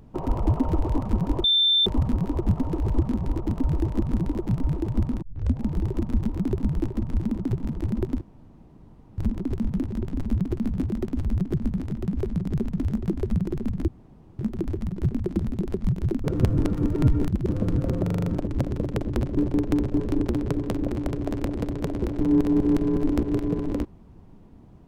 cricket like sound/atmo made with my reaktor ensemble "RmCricket"
ambient, synthetic